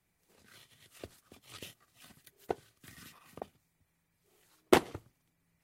Large rocks
Lifting some breadbox sized rocks and dropping them on softball sized rocks. Also rubbing rocks of various sizes together.